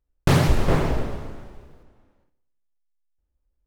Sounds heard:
explosion